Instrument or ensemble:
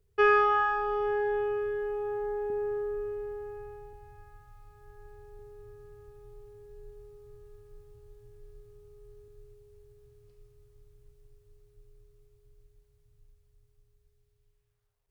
grand piano